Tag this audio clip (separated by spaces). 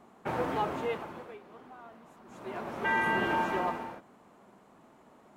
bells castle CZ Czech Panska prague